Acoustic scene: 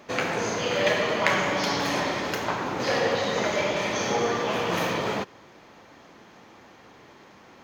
subway station